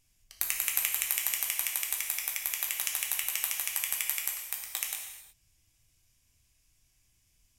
Brinquedo Matraca
ado, barulhento, brinquedo, child, children, engra, fun, funny, kid, noisy, toy